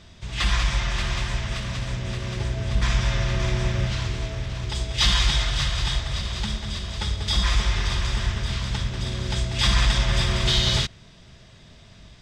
8tr Tape Sounds.
artistic, philosophical, futuristic, tape, magical, fantastic, notions, pluralistic, scientific